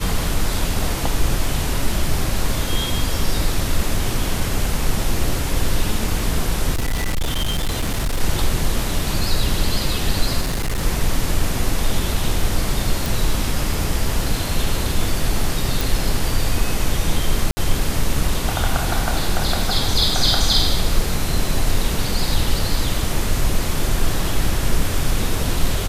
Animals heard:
Common Yellowthroat, Hermit Thrush, Ovenbird, Winter Wren